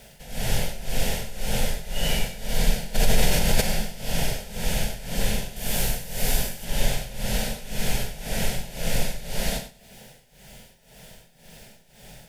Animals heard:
Wood Thrush